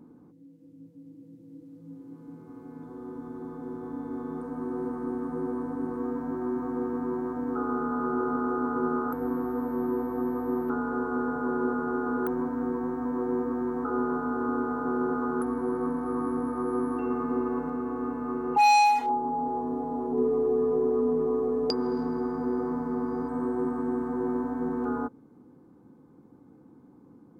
Simple space drone made with Roland JD-Xi using digital voices 1 and 2.